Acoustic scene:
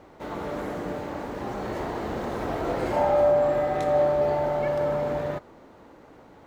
crowded indoor